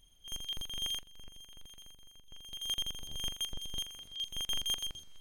night in gale
remix of reinsamba's sweet nightingale...just some choice destructive fx and a light compression..
birdsong, processed, nightingale